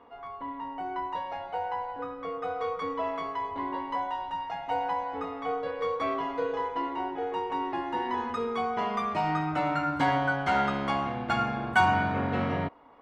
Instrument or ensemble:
solo piano